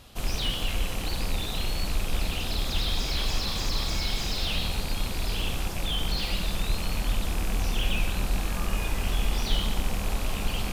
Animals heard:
Blue-headed Vireo, Eastern Wood pewee, Hermit Thrush, Ovenbird, Red-eyed Vireo